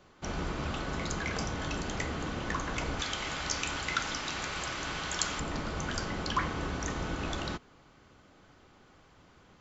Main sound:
pump